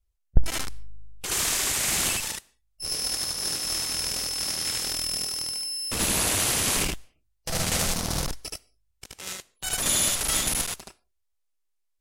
You take a game that you can put in standby (ie Golden Sun) and remove the cartridge then take it out of standby.